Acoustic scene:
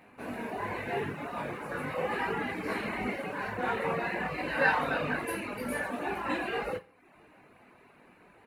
cafe